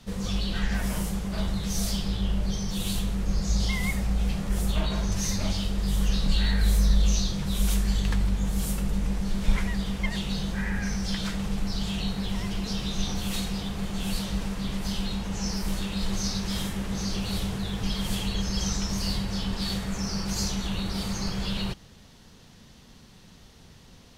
Tascam D60 with AT8022 stereo mic. Ambience bird sound with generator mysteriously humming in background; lake Kariba, if I remember correctly.
zambia, field-rcording, kariba, birds, engine, generator, africa, lake, ambience